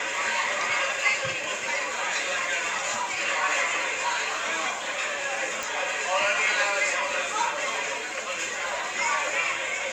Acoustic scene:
crowded indoor